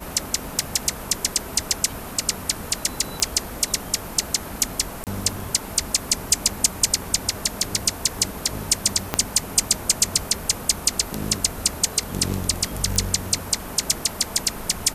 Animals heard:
White-crowned Sparrow